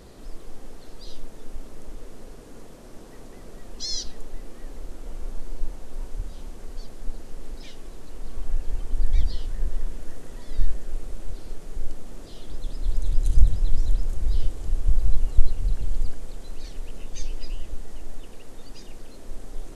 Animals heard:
Chinese Hwamei, Eurasian Skylark, Hawaii Amakihi